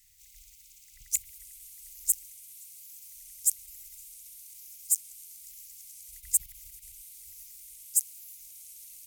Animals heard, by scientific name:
Psorodonotus macedonicus